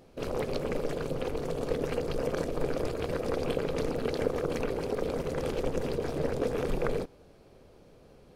Boiling water
boiling-water kettle